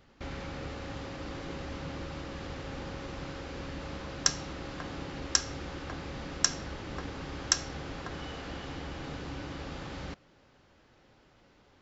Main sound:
valve